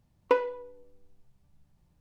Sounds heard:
bowed string instrument, musical instrument, music